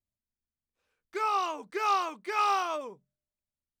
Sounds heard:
male speech and man speaking, speech, shout, human voice